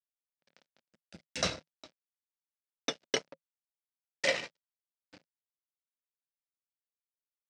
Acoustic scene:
kitchen